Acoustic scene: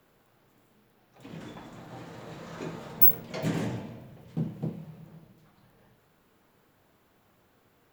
elevator